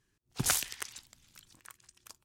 Fleshy Impale Bone Break with Gut Dropping
Took some sounds from a fruit and veggie session in class and built this little SFX.
blood, bone, bones, break, crack, crunch, effects, flesh, gore, horror, horror-effects, horror-fx, leg, limbs, squelch, torso